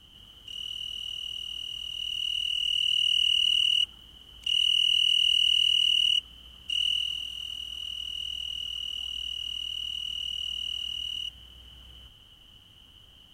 20060706.night.cricket
Recorded a summer night inside Pine forest. First you hear a soft call from an unknown source (right channel), then a distant Nightjar (left), then a single, very close cricket (mind your ears!). Note that the insect calls fade in gradually but end quite abruptly. This goes unnoticed when you hear a chorus of crickets. You can also check that he creates a pattern with two very different calling intensities. Rode NT4 > Shure FP24 > iRiver H120(rockbox)
ambiance, field-recording, forest, nature, night, summer